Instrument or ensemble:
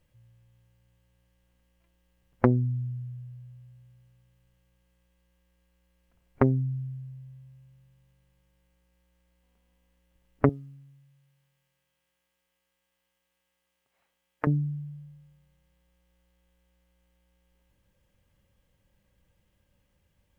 electric guitar